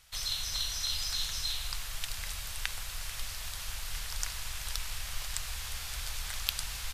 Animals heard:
Ovenbird